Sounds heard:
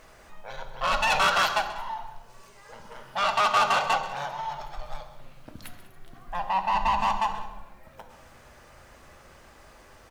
fowl, livestock and farm animals and working animals, animal